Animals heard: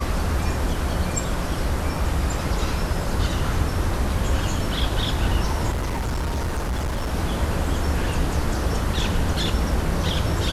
Orange-fronted Parakeet